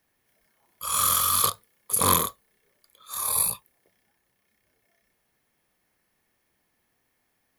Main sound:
throat clearing